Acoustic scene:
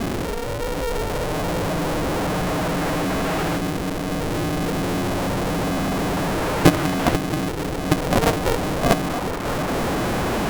elevator